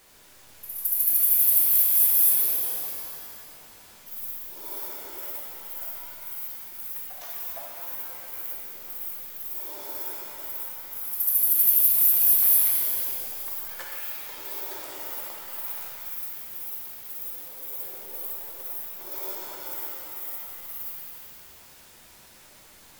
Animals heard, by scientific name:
Neocallicrania selligera